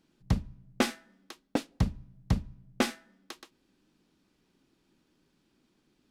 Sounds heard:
drum, drum kit, percussion, musical instrument, music